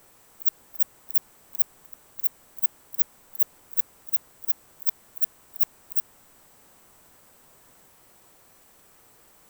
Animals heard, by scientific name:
Antaxius spinibrachius